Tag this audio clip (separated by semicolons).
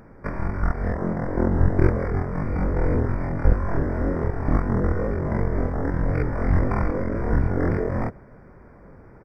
computer; data; rumble; mechanical; cyborg; spaceship; speech; artificial; engine; robot; analog; robotic; alien; machine